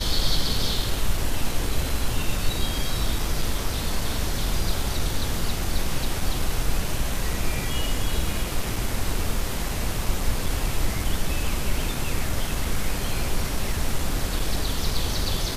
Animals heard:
Hermit Thrush, Ovenbird, Rose-breasted Grosbeak